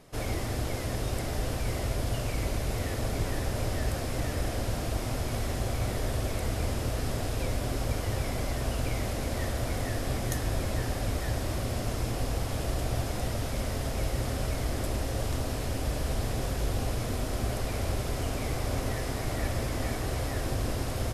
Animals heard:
Northern Cardinal